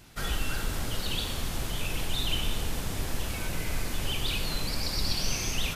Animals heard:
American Crow, Black-throated Blue Warbler, Red-eyed Vireo, Wood Thrush